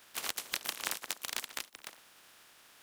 Sound of small rocks hitting the ground. This is a mono one-shot.